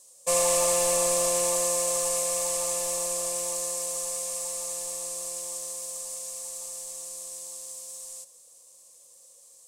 "Alone at Night" is a multisampled pad that you can load in your favorite sampler. This sound was created using both natural recordings and granular synthesis to create a deeply textured soundscape. Each file name includes the correct root note to use when imported into a sampler.